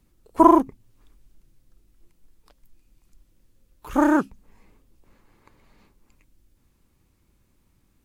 The NEUMANN TLM 103 Condenser Microphone was used to represent a pigeon, made by a human
Recorded for the discipline of Capture and Audio Edition of the course Radio, TV and Internet, Universidade Anhembi Morumbi. Sao Paulo-SP. Brazil.
MANO, UMA, OSASCO, PIGEON, 5MAUDIO17